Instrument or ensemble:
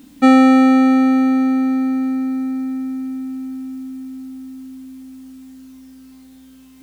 fm piano